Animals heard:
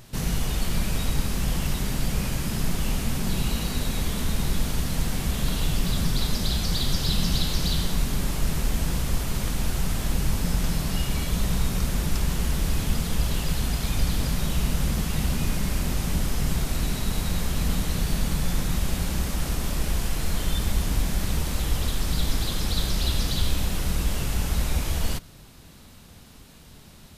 Hermit Thrush, Ovenbird, Red-eyed Vireo, Winter Wren